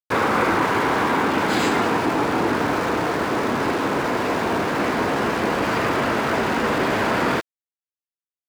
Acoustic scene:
street